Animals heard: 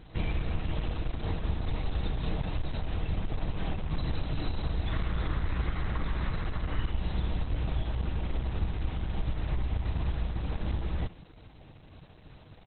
Hermit Thrush, Red-breasted Nuthatch, Winter Wren